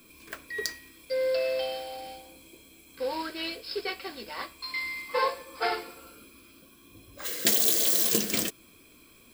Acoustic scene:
kitchen